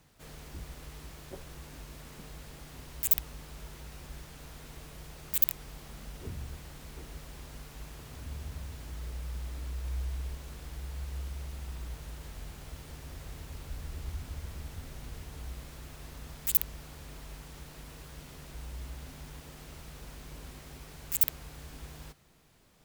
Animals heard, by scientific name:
Leptophyes calabra